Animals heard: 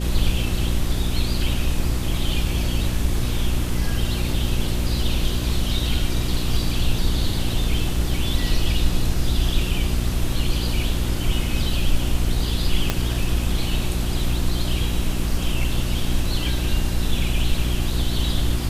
Ovenbird, Red-eyed Vireo, Wood Thrush